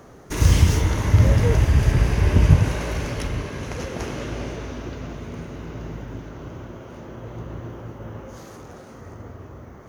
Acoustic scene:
residential area